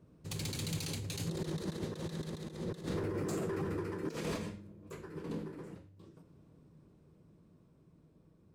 pinball-backbox scoring mechanism in action
Backbox scoring mechanism of a 1977 Gottlieb Bronco Pinball machine. Recorded with two Neumann KM 184 in an XY stereo setup on a Zoom H2N using a Scarlett 18i20 preamp.
pinball, Scarlett-18i20, bar-athmosphere, gameroom, Focusrite, bronco, plunger, Neumann-KM-184, Zoom-H2N, arcade, flipper, Gottlieb, bumper, game